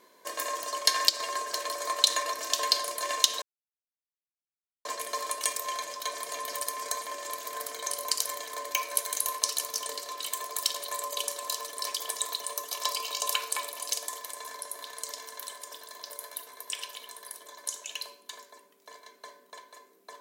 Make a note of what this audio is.
20110924 dripping.mono.06
dripping sound. Sennheiser MKH60, Shure FP24 preamp, PCM M10 recorder
rain, leak, dripping, tap, water, faucet